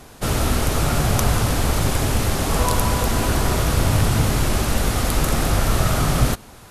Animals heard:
Canada Goose